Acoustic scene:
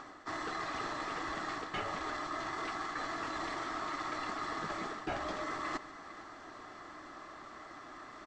kitchen